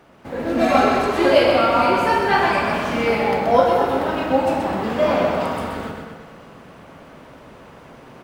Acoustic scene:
restaurant